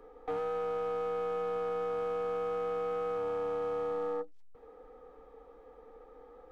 Tenor Sax Multiphonic g4
The format is ready to use in sampletank but obviously can be imported to other samplers. The collection includes multiple articulations for a realistic performance.
jazz, sampled-instruments, sax, saxophone, tenor-sax, vst, woodwind